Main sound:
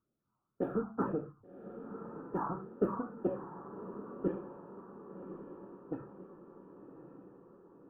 cough